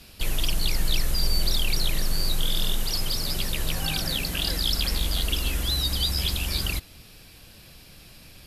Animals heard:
Eurasian Skylark